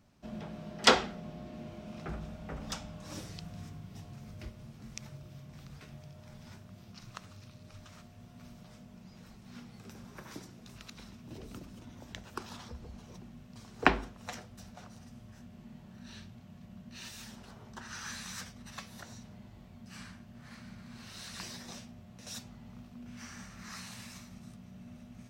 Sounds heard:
door open close, footsteps